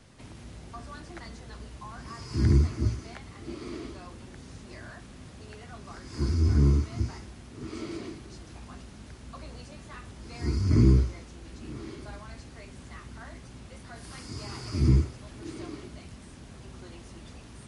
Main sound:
snoring